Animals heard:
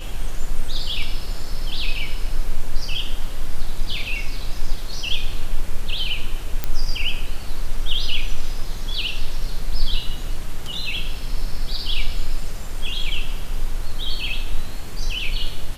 Black-throated Green Warbler, Blackburnian Warbler, Dark-eyed Junco, Eastern Wood pewee, Ovenbird, Pine Warbler, Red-eyed Vireo